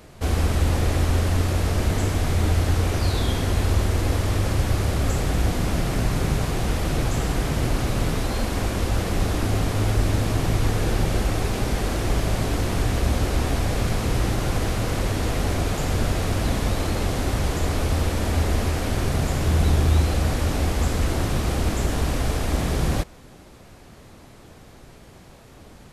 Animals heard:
Eastern Wood-Pewee, Red-winged Blackbird